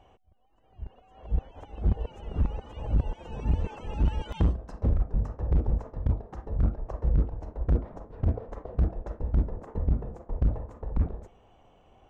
I recorded myself beat boxing and added like 90+ effects so now it sounds weird. It was also used to make "alien song" a sound from the pack.